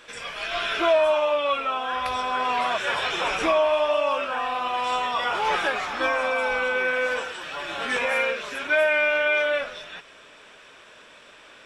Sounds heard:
singing, human voice